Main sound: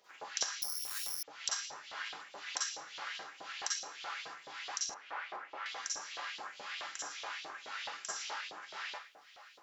valve